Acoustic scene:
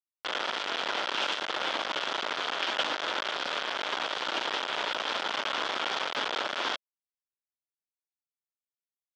residential area